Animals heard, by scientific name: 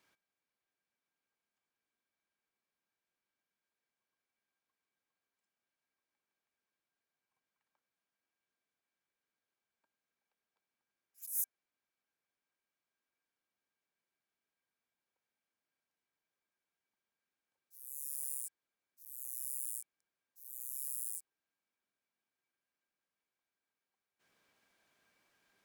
Uromenus rugosicollis